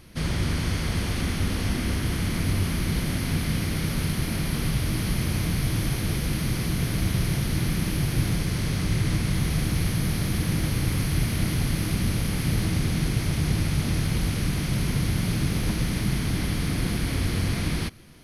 Cruiseship - outside, at the funnel next to main engine intake (engine sound, hissing air). No background music, no distinguishable voices. Recorded with artificial head microphones using a SLR camera.